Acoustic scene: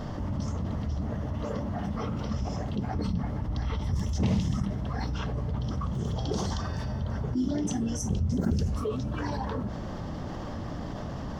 bus